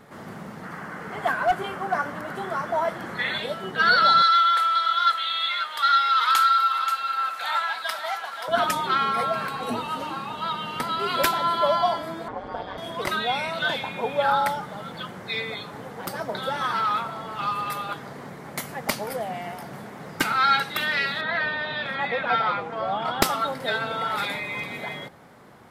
Garden Workers With Radio - Nanning China 01
A recording of a group of female garden workers early one morning in Nanning China. One of the ladies had a small, portable radio playing while they dug away at the earth with their gardening tools. Recorded on my iPhone4.